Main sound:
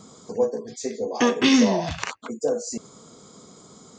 throat clearing